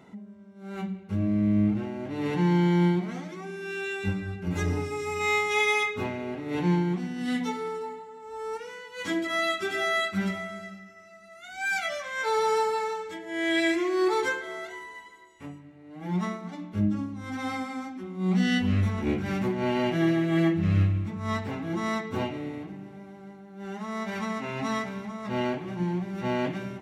Electric cello demo
Near field recording acoustic cello test_small diaphragm condenser mic_Superlux S241/U3_study for mic proximity effect
cello, sample, study, mic, acoustic, proximity, effect